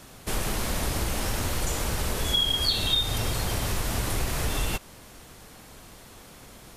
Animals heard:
Hermit Thrush